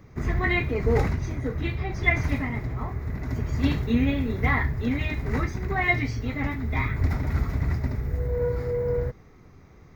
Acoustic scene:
bus